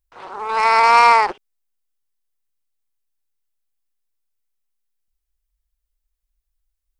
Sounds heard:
meow, cat, domestic animals and pets, animal